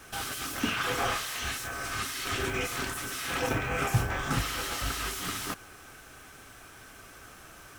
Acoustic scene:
kitchen